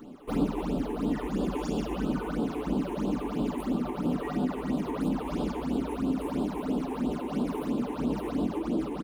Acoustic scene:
subway station